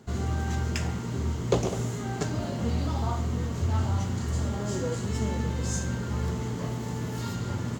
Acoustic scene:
cafe